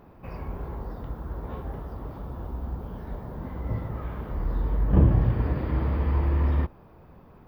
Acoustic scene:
residential area